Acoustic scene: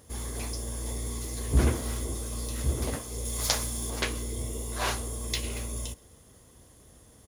kitchen